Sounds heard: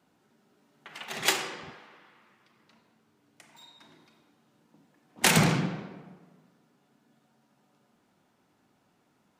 slam, door, domestic sounds and home sounds